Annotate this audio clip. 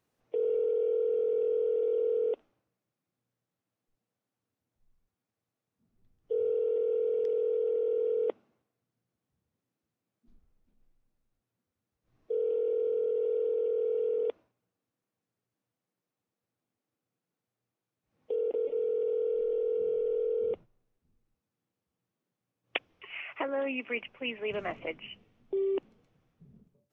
Telephone, speaker, rings, voice mail beeps, cell, 10
Earpiece perspective, ringing, voice-mail (2010). Sony M10.
rings, telephone, voice-mail